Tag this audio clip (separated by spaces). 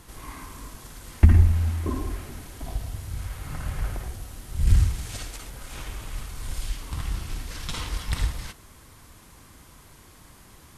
evil dripping echo creepy dark demon scary